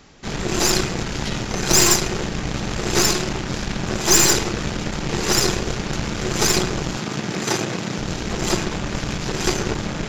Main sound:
slide rail